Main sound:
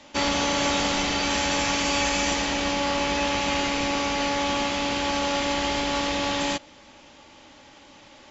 fan